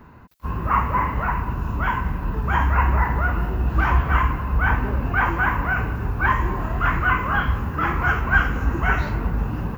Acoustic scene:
park